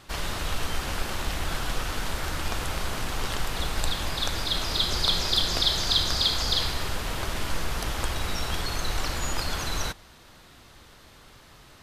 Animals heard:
Ovenbird, Winter Wren